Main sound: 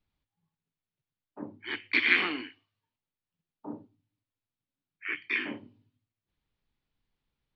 throat clearing